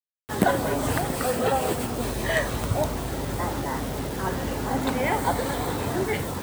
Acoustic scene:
residential area